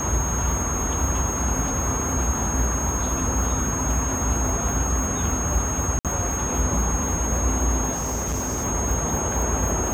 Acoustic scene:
park